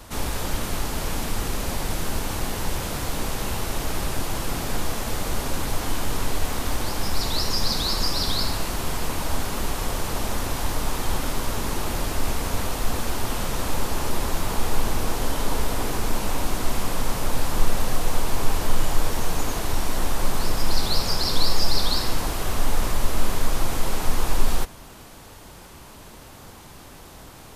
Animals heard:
Brown Creeper, Common Yellowthroat